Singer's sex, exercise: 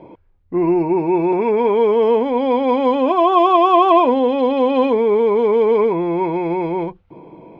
male, arpeggios